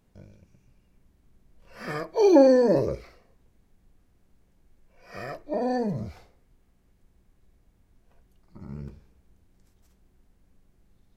A recording of my Alaskan Malamute, Igor, while he is waiting for his dinner. Malamutes are known for their evocative vocal ability. Recorded with a Zoom H2 in my kitchen.
malamute, growl, husky, howl, bark, sled-dog, wolf, dog, moan